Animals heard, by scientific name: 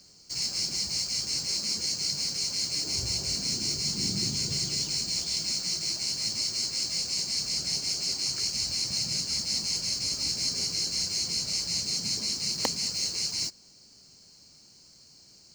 Cicada orni